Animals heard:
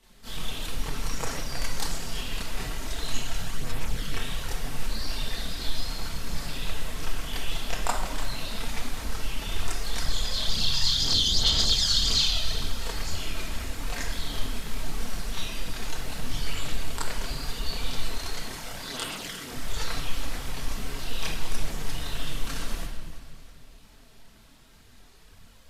Black-throated Green Warbler, Eastern Wood pewee, Ovenbird, Red-eyed Vireo